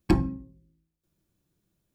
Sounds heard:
bowed string instrument, musical instrument, music